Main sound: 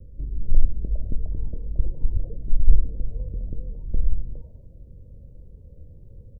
mosquito